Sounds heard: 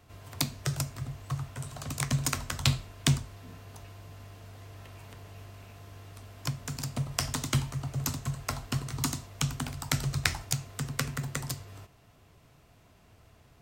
keyboard typing